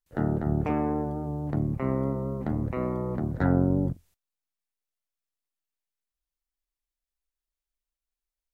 These loops are not trimmed they are all clean guitar loops with an octive fx added at 130BPM 440 A With low E Dropped to D